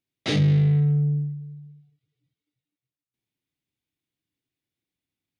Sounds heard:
guitar, plucked string instrument, musical instrument, music